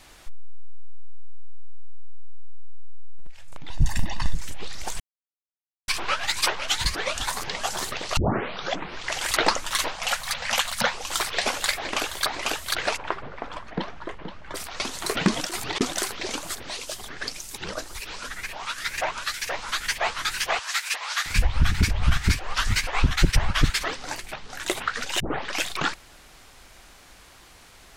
Drink Shuffle
This is a digital field recording of my bulldogge drinking and it was editing with GRM tools, creating a Warp effect. I'd like to hear it.
drink, bulldog, dog, GRM-tools, bulldogge